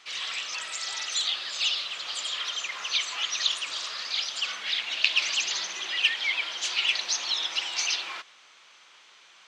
Birds in olive Grove In spain
Stereo recording of ambient sounds at the edge of an olive grove in southern Spain
I EQed down some of the vehicle sounds so this is mainly focused on bugs and birds
would recommend combining with your favorite wind sound to round out the low end
recorded with a pair of sm81's on an SD 702
ambient, birds, chirping, countryside, olive-grove